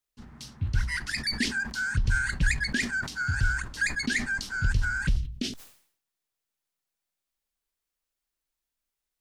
Bird Rap
This bird recording and drum work surprisingly well.
rap, bird, loop, short, hop, hip, remix